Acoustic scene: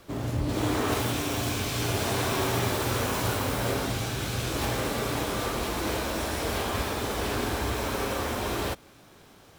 restaurant